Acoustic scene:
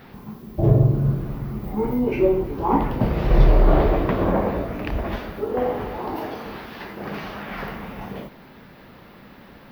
elevator